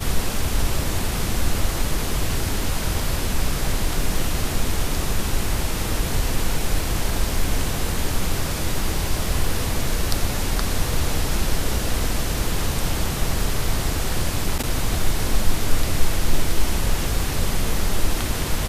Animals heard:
Mourning Dove